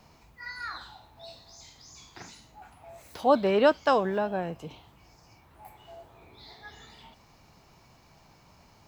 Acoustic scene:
park